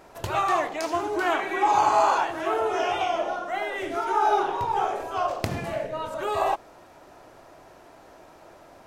applause cheer int medium high school guys wrestling active good encourage friends gym1 echo